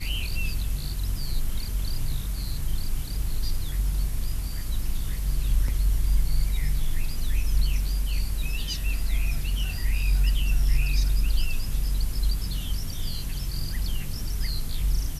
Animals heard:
Eurasian Skylark, Hawaii Amakihi, Red-billed Leiothrix